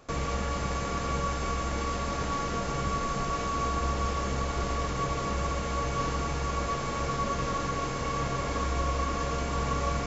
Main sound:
fan